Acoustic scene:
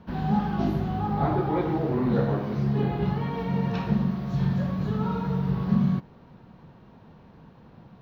cafe